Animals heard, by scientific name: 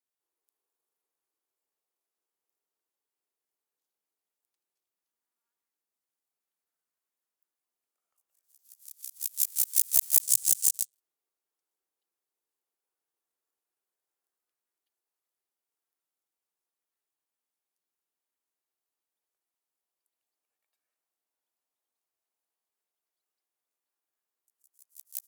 Pseudochorthippus parallelus